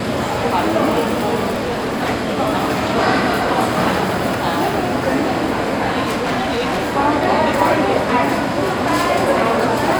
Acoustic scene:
crowded indoor